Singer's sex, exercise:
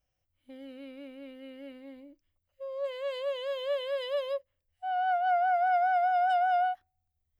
female, long tones